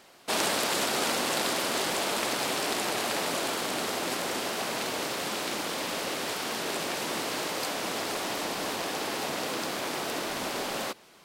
Wind blowing through cottonwood trees on a hot June day in a canyon in Grand Staircase/Escalante National Monument, Utah. This recording is a combination of three recordings I made with a Tascam DR-40. I cut out any mic noise and removed some of the lower frequencies to reduce mic noise. You can hear the leaves clattering together pretty well, and no cars or airplane noise.
ambience, breeze, canyon, cottonwoods, desert, field-recording, nature, trees, weather, wind